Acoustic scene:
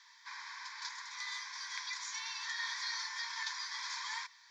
bus